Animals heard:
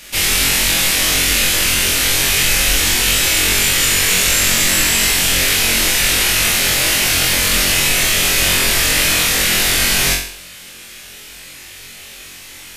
Golden-crowned Kinglet, Red-breasted Nuthatch